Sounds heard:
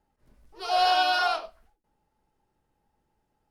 livestock and farm animals and working animals, animal